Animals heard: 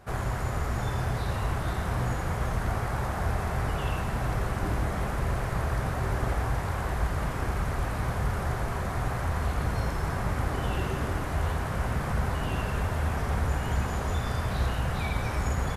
Baltimore Oriole, Song Sparrow